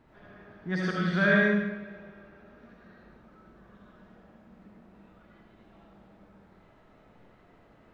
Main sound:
speech